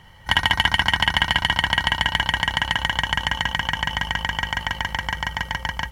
spoon bowl1
A spoon set in a bowl, vibrating/oscillating back and forth because of the shape of the spoon. Recorded with a Cold Gold contact mic into a Zoom H4.
home, contact, metallic, abstract, spoon, bowl, vibrate